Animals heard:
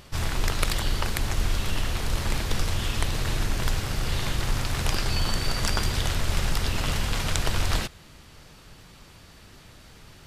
Broad-winged Hawk, Red-eyed Vireo